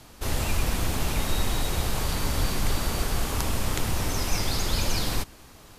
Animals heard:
American Robin, Chestnut-sided Warbler, White-throated Sparrow